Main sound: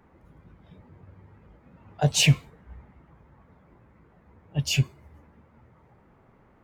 sneeze